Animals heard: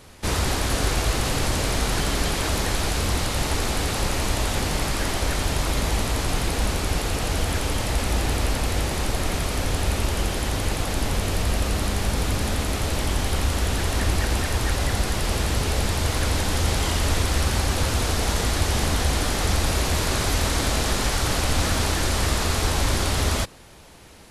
American Robin